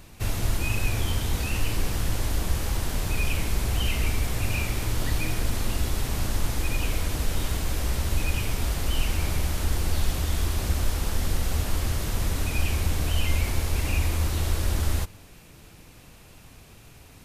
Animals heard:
American Robin